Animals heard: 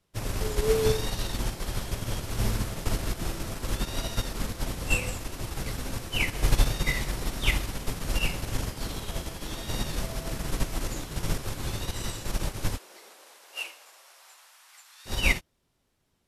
Streaked Saltator, White-tipped Dove